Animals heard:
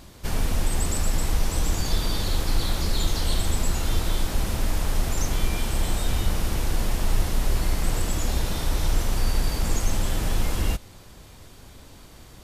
Black-capped Chickadee, Black-throated Green Warbler, Ovenbird